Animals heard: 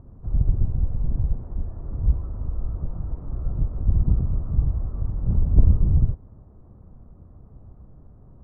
Canada Goose